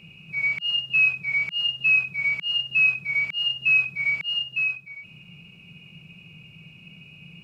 This sound was created from the recording of a voice (by whistling) under audacity. The sound was cut to have only the part has to repeat. The effect "height" was increased and the effect "repeat" was applied five times.